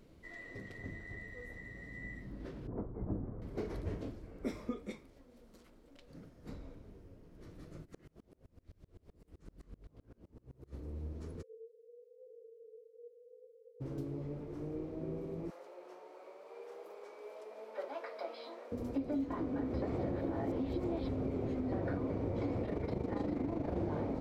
130405 london victoriatubestation traininterior
interior atmo of train leaving the victoria tube station in london, heading to green park.
recorded with a zoom h-2, mics set to 90° dispersion.
underground, london, train, tube, station, field-recording, transport, public, commuter